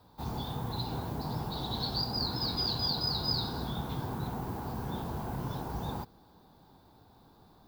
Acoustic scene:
park